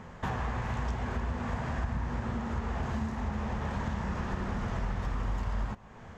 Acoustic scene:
street